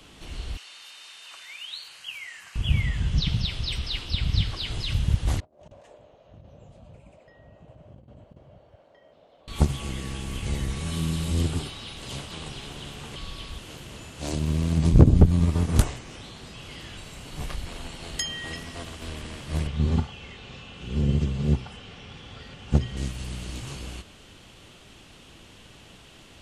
hummingbird fight
A recording of at least 3 male Ruby Throated hummingbirds fighting over our feeder.
hummingbird, fight, bird